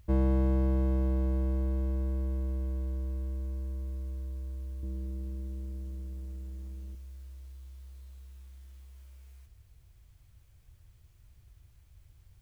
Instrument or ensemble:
fm piano